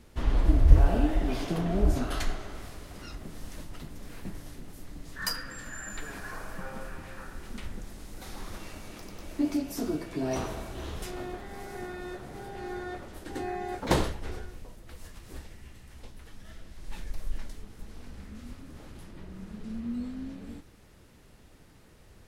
Munich subway train. Recorded with Zoom H1. Unfortunately with some wind noise.